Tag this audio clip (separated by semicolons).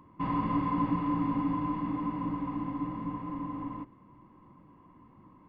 deep; soundscape; ambient; drone; space